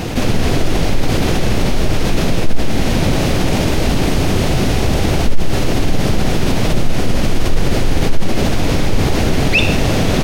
Jacinta Cain Atmos
Recorded by the river near Tyntynder Homestead in Victoria, Australia.
Recorded with the Zoom H4 with a Rycote wind sock.
Murray-river, australian, wind, atmosphere, Tyntynder, river, field-recording, insects, tyntynder-homestead, nature, atmos, homestead, birds, ambience, Australia, Murray